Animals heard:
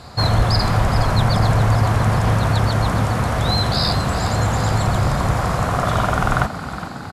American Goldfinch, Eastern Phoebe